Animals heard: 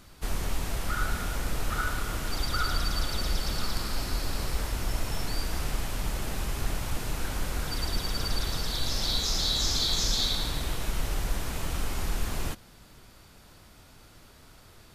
American Crow, Black-throated Green Warbler, Dark-eyed Junco, Ovenbird